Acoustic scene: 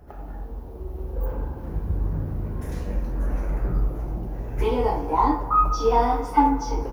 elevator